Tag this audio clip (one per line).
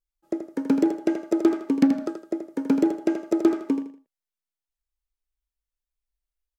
bongo
congatronics
samples
tribal
Unorthodox